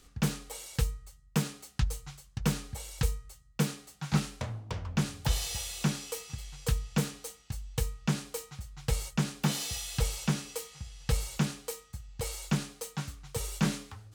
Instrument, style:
drum kit, jazz